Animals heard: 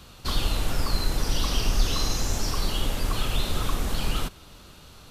Black-throated Blue Warbler, Northern Parula, Red-eyed Vireo, Unknown Mammal